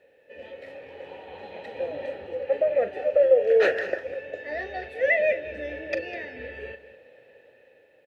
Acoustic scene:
park